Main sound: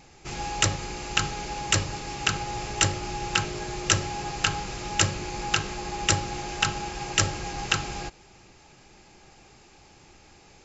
valve